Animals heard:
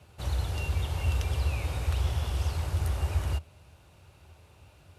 Baltimore Oriole, Song Sparrow